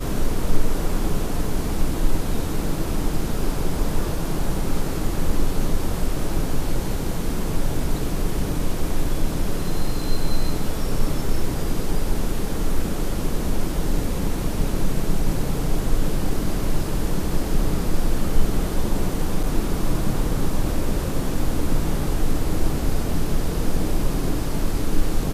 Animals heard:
White-throated Sparrow